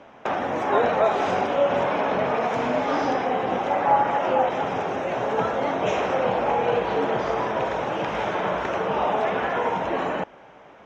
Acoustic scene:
crowded indoor